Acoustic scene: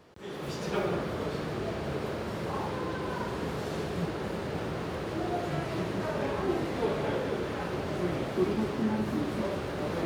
subway station